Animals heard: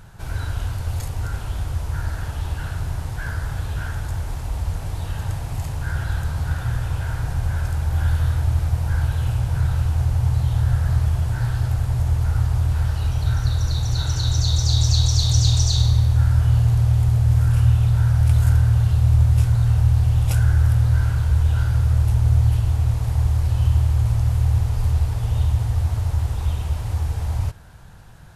American Crow, Ovenbird